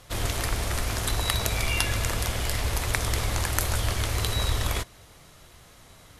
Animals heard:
Black-capped Chickadee, Wood Thrush